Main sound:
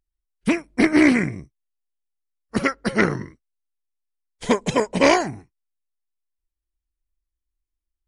cough